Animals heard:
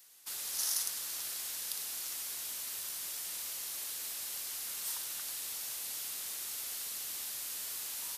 Yellow-bellied Sapsucker